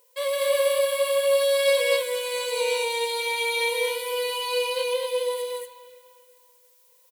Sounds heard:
female singing, singing, human voice